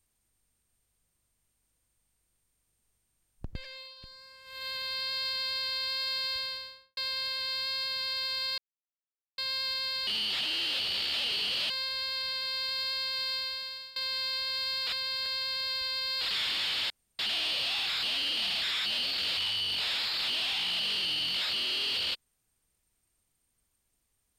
Part of a Commodore 64 cassette played on a deck and recorded through the line-in. Contents unknown.